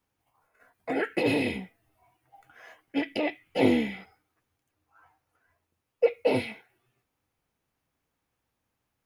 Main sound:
throat clearing